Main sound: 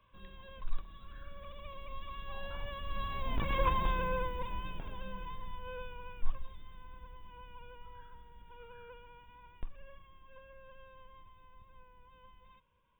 mosquito